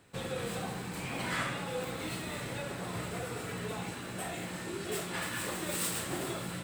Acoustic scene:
restaurant